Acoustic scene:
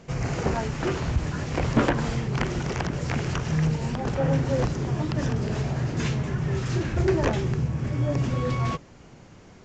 subway station